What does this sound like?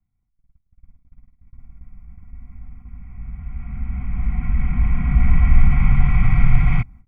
Heavy spaceship fly-by
Sound of a heavy spaceship flying by. Made with Serum, HOFA MS-Pan and Tritik Krush.
I uploaded the source material before panning and distortion as well, so you can build your own fly-by. If you want the same distortion settings, just use the init patch in Krush and turn up the Drive to about 60% and Crush to 30%, adjust to taste.
hover, future, spaceship, drone, exhaust, alien, fly-by, heavy, futuristic, sci-fi, fly, space, sounddesign, sound-design, engine